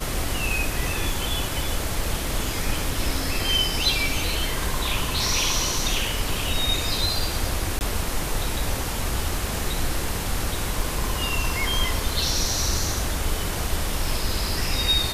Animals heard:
Hermit Thrush, Western Tanager